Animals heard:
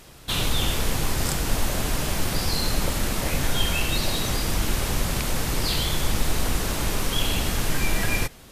Blue-headed Vireo, Hermit Thrush